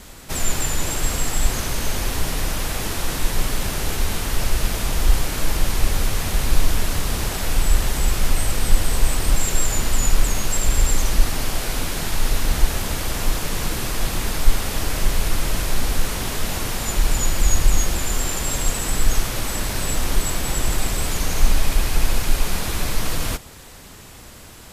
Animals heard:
Golden-crowned Kinglet